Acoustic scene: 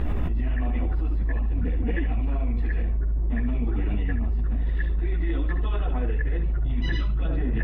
car